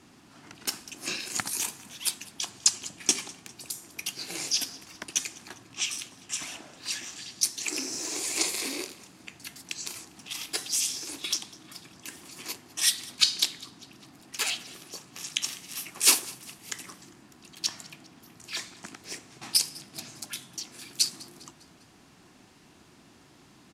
Woman slurping lychees and licking her fingers
slurping, eating